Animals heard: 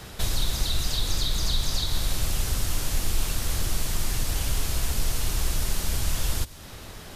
Ovenbird, Red-eyed Vireo